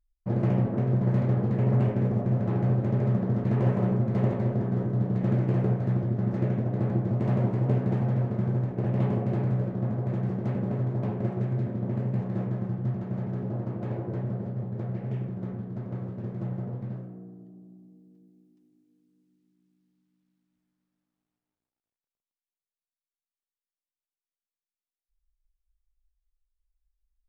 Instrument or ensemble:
timpani